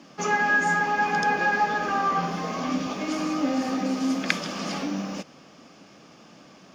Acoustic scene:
cafe